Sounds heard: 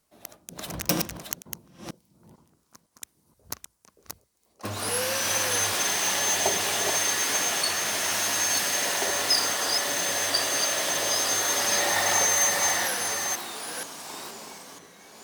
door open close, vacuum cleaner